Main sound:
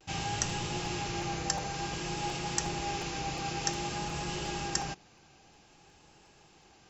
valve